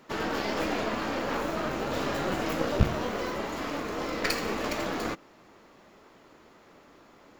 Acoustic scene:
crowded indoor